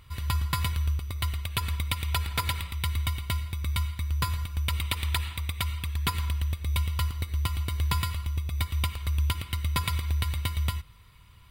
Loop made with Propellerheads Reason with a good sub base. 130 bpm